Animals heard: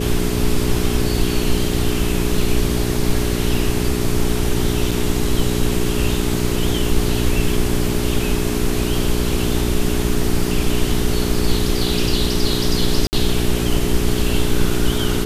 American Crow, Black-throated Green Warbler, Ovenbird, Red-eyed Vireo